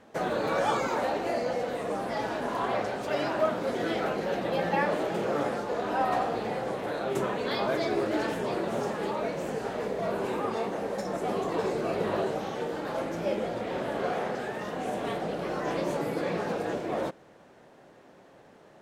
Crowd Noise 4
This was recorded at a wedding and celebration party afterward. Several hundred people talking in a very large room. The one is of with the cutting of the cake. It should be random enough to be used for most any situation where one needs ambient crowd noise. This was recorded directly from the on board mic of a full hd camera that uses Acvhd. What you are listening to was rendered off at 48hz and 16 bits.
crowd, noise, party, people, sounds, talking